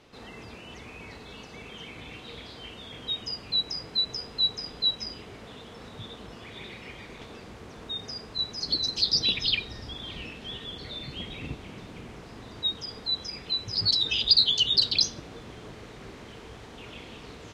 SE ATMO birds meadow distant people
ambience, atmosphere, birds, field-recording, meadow